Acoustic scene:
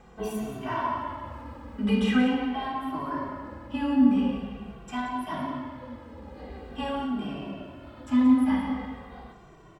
subway station